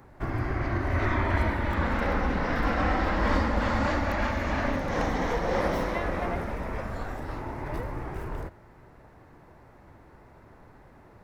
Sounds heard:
fixed-wing aircraft and airplane, aircraft, vehicle